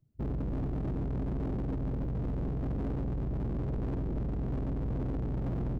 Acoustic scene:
car